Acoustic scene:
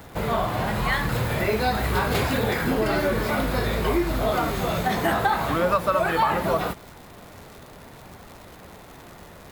restaurant